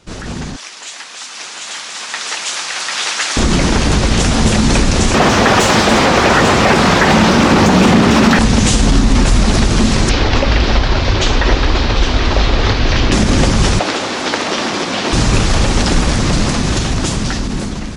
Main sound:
rain